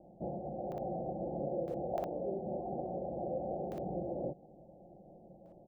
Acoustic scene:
residential area